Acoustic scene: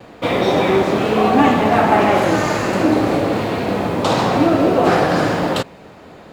subway station